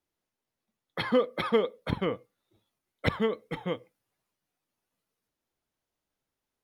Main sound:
cough